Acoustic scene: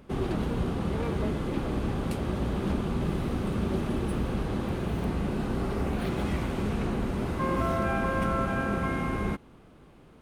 subway